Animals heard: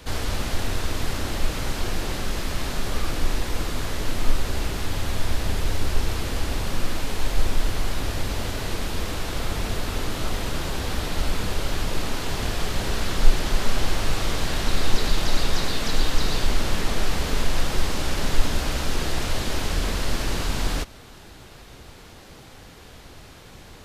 Ovenbird